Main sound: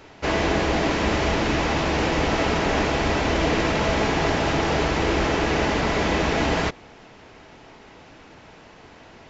fan